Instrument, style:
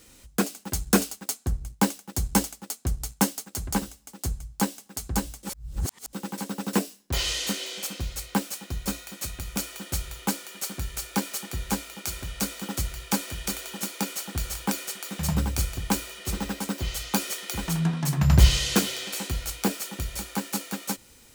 drum kit, dance